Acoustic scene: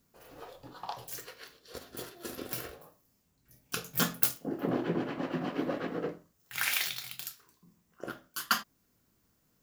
restroom